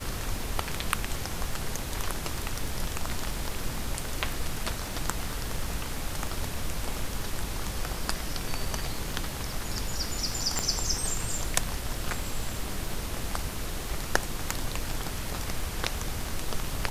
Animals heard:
Black-throated Green Warbler, Blackburnian Warbler, Golden-crowned Kinglet